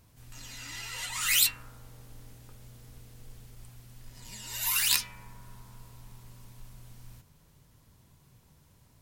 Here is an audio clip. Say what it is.
running a coin up and down on a bass guitar string at a high speed
MTC500-M002-s14, bass, guitar